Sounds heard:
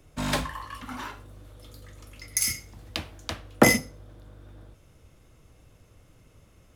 coffee machine, cutlery dishes